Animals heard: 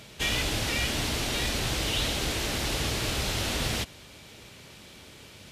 Red-breasted Nuthatch, Red-eyed Vireo